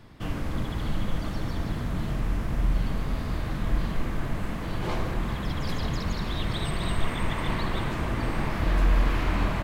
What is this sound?
date: 2010, 03th Jun.
time: 03:00 PM
place: via Rockfeller (Sassari, Italy)
description: Soundscape recorded during "Terra Fertile" electroacoustic italian festival at our B&B; in the outskirt.